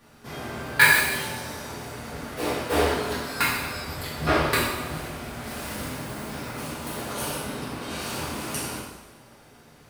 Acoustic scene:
restaurant